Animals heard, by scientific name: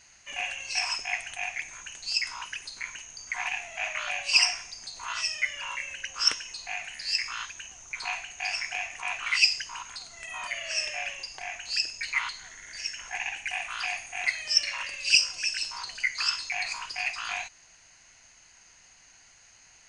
Boana raniceps, Dendropsophus minutus, Dendropsophus nanus, Elachistocleis matogrosso, Leptodactylus podicipinus, Physalaemus albonotatus, Physalaemus cuvieri, Scinax fuscovarius